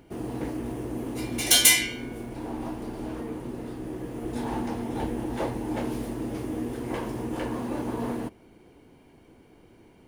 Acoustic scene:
cafe